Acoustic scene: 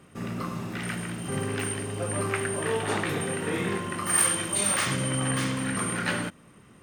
cafe